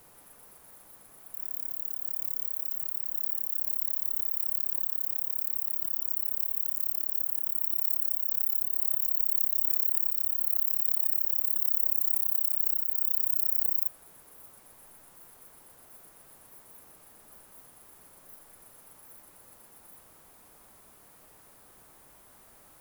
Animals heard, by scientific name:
Roeseliana roeselii